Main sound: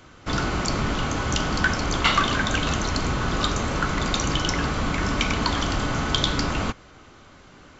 pump